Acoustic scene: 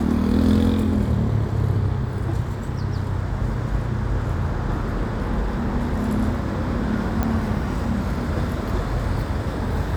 street